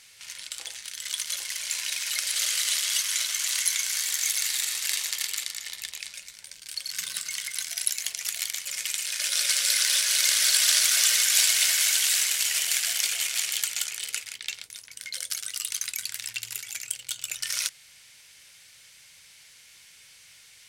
rainstick in studio
instrument, rain, rainstick